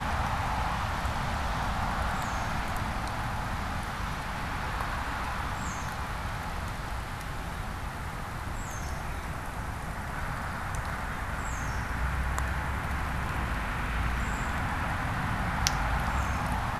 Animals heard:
Tufted Titmouse